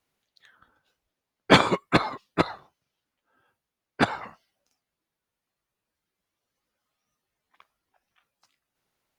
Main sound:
cough